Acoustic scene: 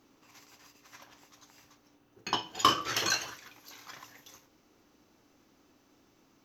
kitchen